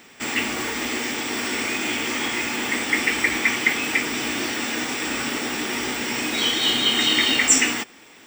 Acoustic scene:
park